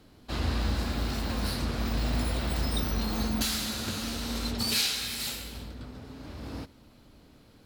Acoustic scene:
street